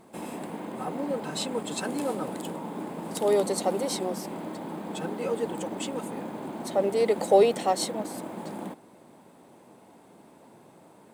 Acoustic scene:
car